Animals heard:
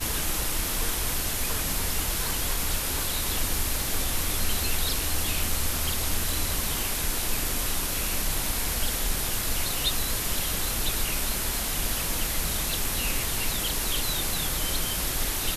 Eurasian Skylark